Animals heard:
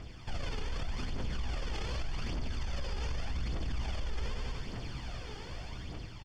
Black-throated Green Warbler